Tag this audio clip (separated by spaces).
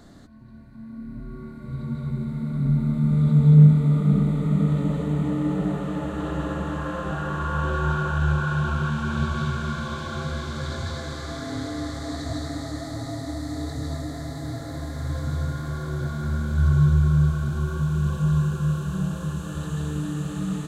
atmos lost soundscape atmosphere space ambient nappes texture